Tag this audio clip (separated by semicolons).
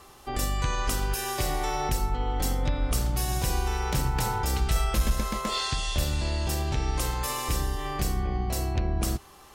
118; BPM; Bass; Drums; G-Major; Loop; Music; Synth